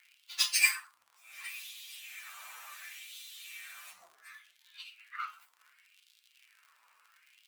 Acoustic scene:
kitchen